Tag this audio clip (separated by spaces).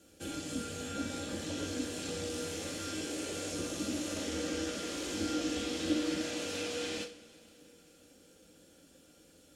film dark sound-design sci-fi riser chaos cinematic